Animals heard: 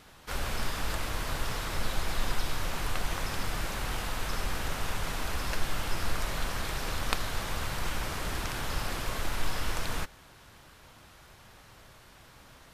Ovenbird